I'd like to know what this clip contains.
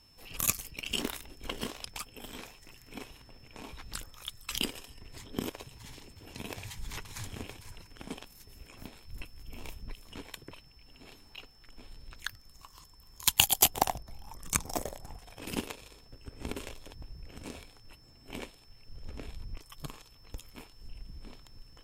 Eating Sound - ASMR crunchy sound
crunching, eating